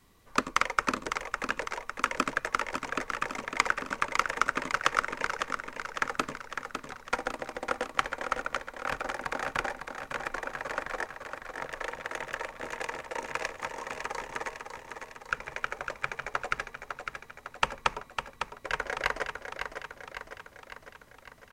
Keyboard Typing Sounds
Typing sounds from a LANE telecommunications 700 System keyboard. It uses ALPS SKCCBJ switches.
keyboard, keystroke, typing